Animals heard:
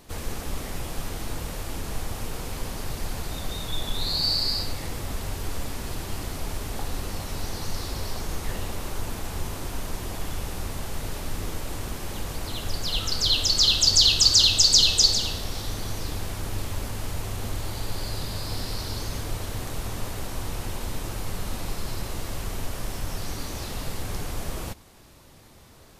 Black-throated Blue Warbler, Chestnut-sided Warbler, Ovenbird